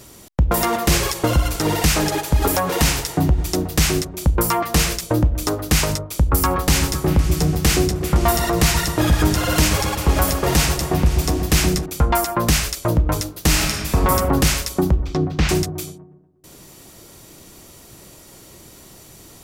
Distro Loop
electronic, comppression, synths, fx, reverb, club, drums, clip, beat, flanger, trance, eq, limters, fruity-loops, sample, loop, dubstep, 2013, practise, mastering, house, bass, free, delay